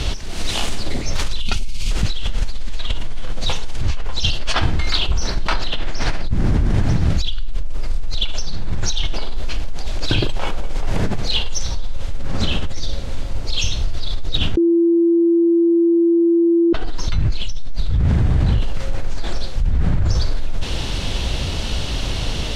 Breath of cow
Breathe of cows from a small village in France (Son, in the The Ardennes). Recorded with ZOOM H4 and AT 822.